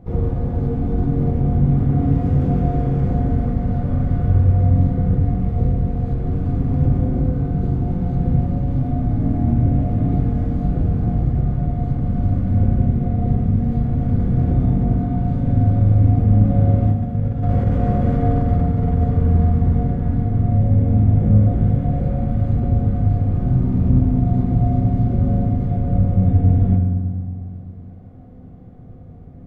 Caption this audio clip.
Shadow King Temple
Sheet music based on spooky and dark tones. From these came the ambient sound installation vision.
SFX conversion Edited: Adobe + FXs + Mastered
Music
Ambiance, Ambient, Film, Cave, Shadow, Ambience, Thriller, Eerie, Temple, Scary, Soundscape, Movie, Adventure, Horror, Drone, King, Atmosphere, Cinematic, Dark, Sound, Fantasy